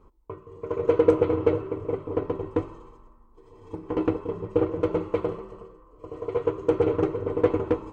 contact mic on satellite dish03
Contact mic on a satellite dish, rubbing a piece of scrap metal against it.
clack, clacking, contact-mic, metal, metallic, piezo, scrape, scraping